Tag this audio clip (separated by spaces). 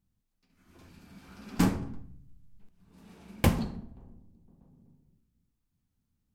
closing door metal shut slam slamming